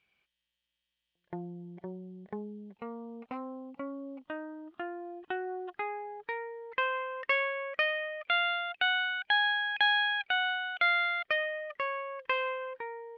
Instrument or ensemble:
electric guitar